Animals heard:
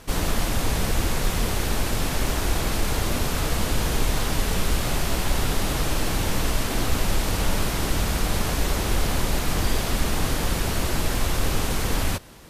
Hairy Woodpecker